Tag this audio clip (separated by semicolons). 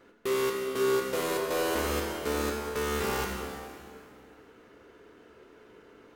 loop; beat; trance; dream; dj; abstract; dance; 120; bpm; techno; atmosphere; synth; club